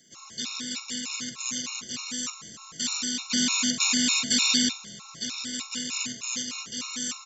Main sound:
slide rail